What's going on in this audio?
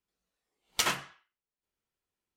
Metal Lid Close
Closing a metal lid of an in-wall fuse-box.